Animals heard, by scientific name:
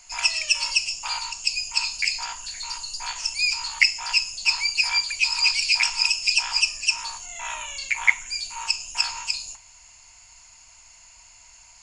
Dendropsophus minutus, Dendropsophus nanus, Leptodactylus podicipinus, Physalaemus albonotatus, Pithecopus azureus, Scinax fuscovarius